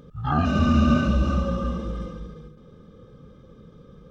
necro-nooooooo - Csh
necromancer death sound
death, necromancer, sound